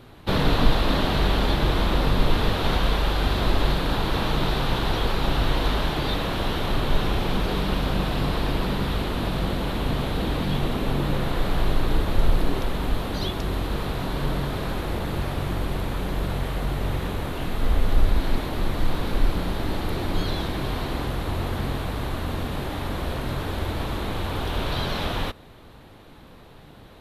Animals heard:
Hawaii Amakihi